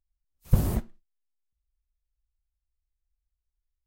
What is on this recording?
fire spray
Homemade flame gun
fire, flame, burst, gun, spray